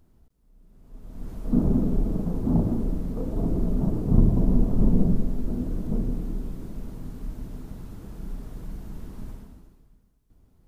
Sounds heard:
thunder, rain, water, thunderstorm